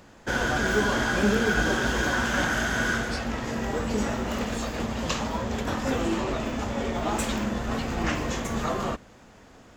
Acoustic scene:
crowded indoor